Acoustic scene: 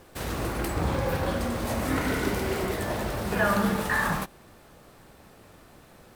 elevator